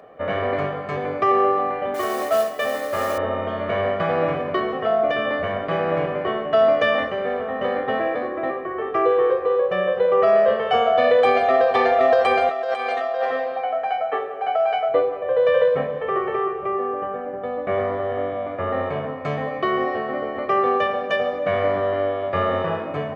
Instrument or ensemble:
solo piano